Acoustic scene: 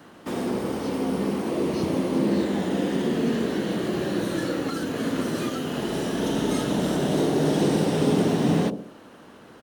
street